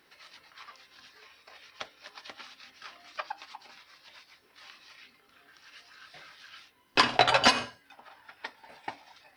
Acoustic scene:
kitchen